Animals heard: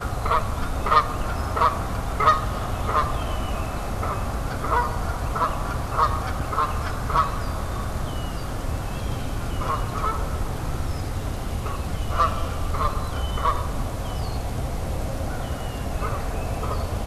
Canada Goose